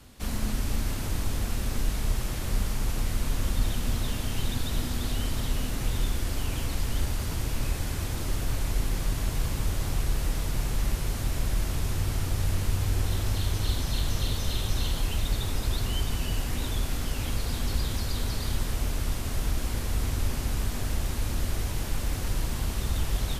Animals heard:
Black-throated Green Warbler, Ovenbird, Purple Finch